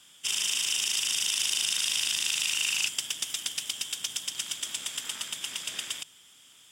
20160720 home.lawn.sprinkler.58
Noise of a home lawn sprinkler, close take. Recorded near Madrigal de la Vera (Cáceres Province, Spain) using Audiotechnica BP4025 > Shure FP24 preamp > Tascam DR-60D MkII recorder.
field-recording, irrigation, lawn, pool, sprinkler, summer, water